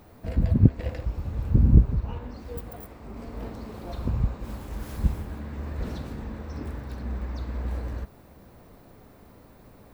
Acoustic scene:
residential area